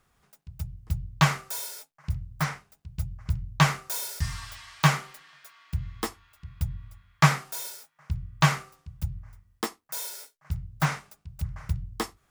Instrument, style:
drum kit, funk